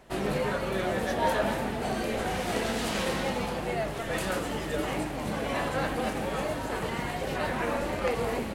High Street of Gandia (Valencia, Spain)
Soundscape recording made from the Gandia high street (Valencia, Spain) in the afternoon. There is a constant change with the moving sounds of people who walk and talk around.
Recorded with Zoom H4n about 19h00 on 12-11-2014
walking, children, people, street, stores